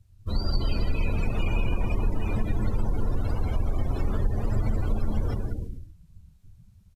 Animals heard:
American Robin, Eastern Wood pewee